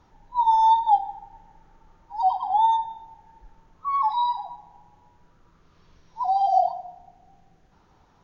Exotic Creature 1
The intergalactic hero stalks through the alien forest. Overhead in the trees a majestic avian flutters down to land on a branch, whistling sweetly. If this describes your sound needs you've found the perfect sound!